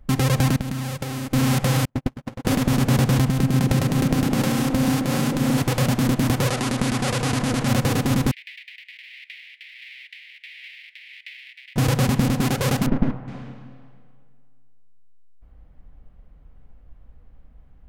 Bass loops for LuSH-101